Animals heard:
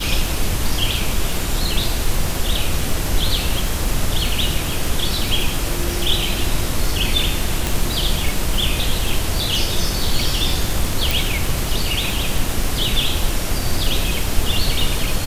Indigo Bunting, Red-eyed Vireo